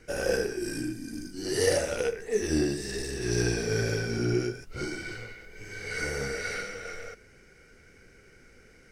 Part of a screaming mutant I made for a student-game from 2017 called The Ridge.
Inspired by the normal zombies in Left 4 Dead.
Recorded with Audacity, my voice, friends and too much free-time.